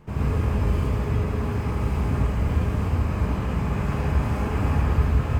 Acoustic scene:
bus